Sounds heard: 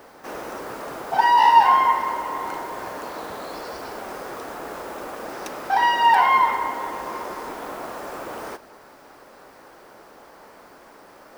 bird vocalization and bird call and bird song, bird, wild animals, animal